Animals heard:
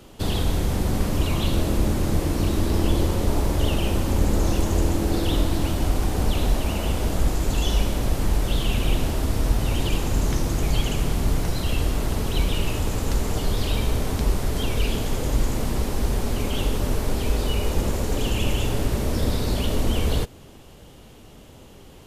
Red-eyed Vireo, Unknown